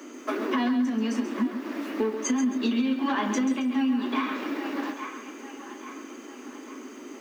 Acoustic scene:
bus